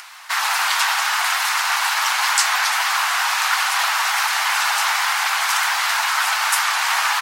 Ambience, Rain, Heavy, C
Raw audio of a heavy rain storm (with one instance of distant thunder at 1:34). This was recorded in Callahan, Florida.
An example of how you might credit is by putting this in the description/credits:
Raining, Downpour, Ambiance, Rain, Storm, Droplets, Heavy, Water, Torrential, Shower, Ambience